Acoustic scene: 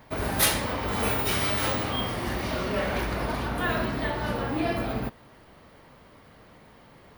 cafe